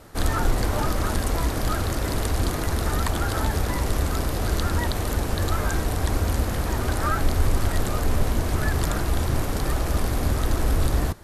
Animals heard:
Canada Goose